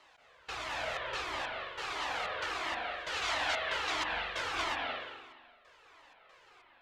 April Rain At Night
A nice little recording done from my apartment window in Bucharest during a lovely April night. A car passes, several thunders, varying in intensity and distance.